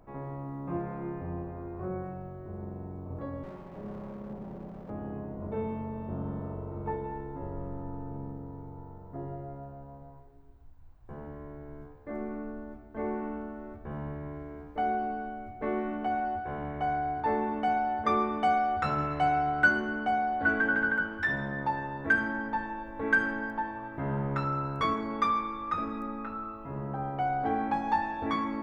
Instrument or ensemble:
solo piano